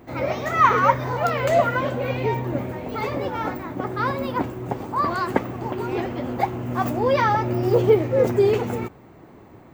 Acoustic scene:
residential area